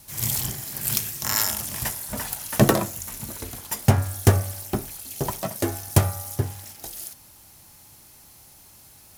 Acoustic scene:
kitchen